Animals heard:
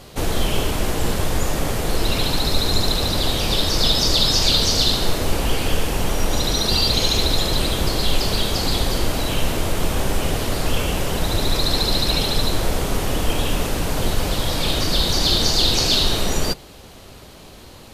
Black-throated Green Warbler, Dark-eyed Junco, Ovenbird, Red-eyed Vireo